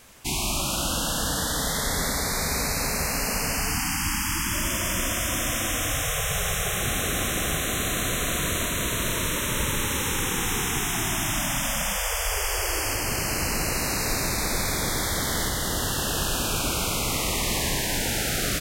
I took a random image I made of a triple spiral and ran it through the VirtualANS. This could be used for some crazy ambient sounds in a game.